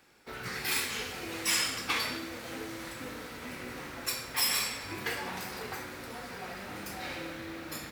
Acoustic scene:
crowded indoor